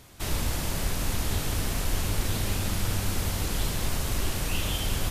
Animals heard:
Scarlet Tanager